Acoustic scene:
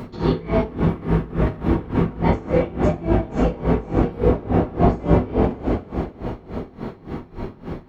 subway